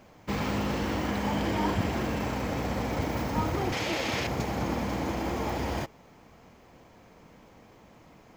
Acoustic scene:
street